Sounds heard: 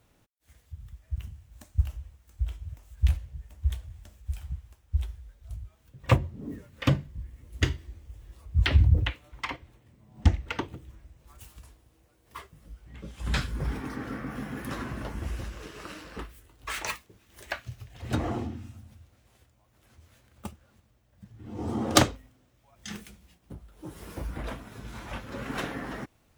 door open close, footsteps, light switch, wardrobe drawer open close